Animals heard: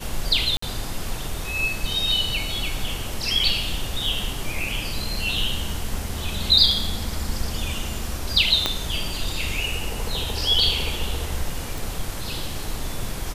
Black-throated Blue Warbler, Blackburnian Warbler, Blue-headed Vireo, Hermit Thrush, Scarlet Tanager